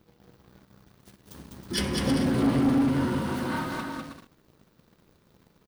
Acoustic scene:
elevator